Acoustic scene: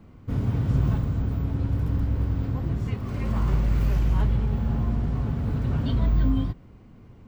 bus